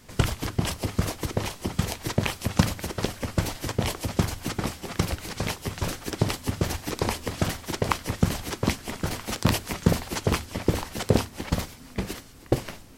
Running on carpet: light shoes. Recorded with a ZOOM H2 in a basement of a house, normalized with Audacity.